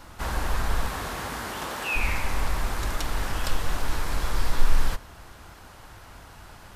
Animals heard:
Red-eyed Vireo, Veery